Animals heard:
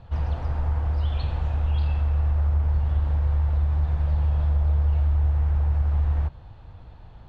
Ovenbird, Red-eyed Vireo